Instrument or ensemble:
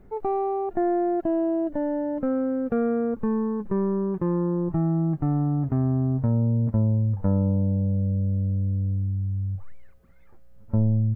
electric guitar